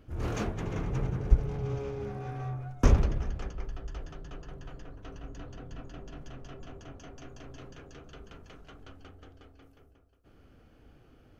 metal gate 09
Large metal gate squeaks rattles and bangs.